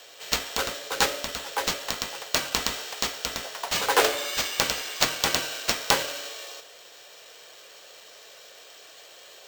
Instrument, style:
drum kit, jazz